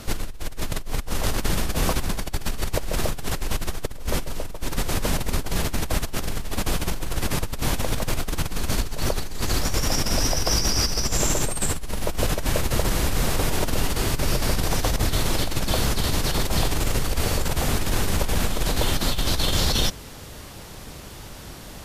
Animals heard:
Black-throated Blue Warbler, Blackburnian Warbler, Ovenbird, Yellow-bellied Sapsucker